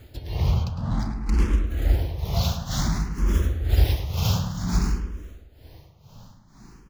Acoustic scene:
residential area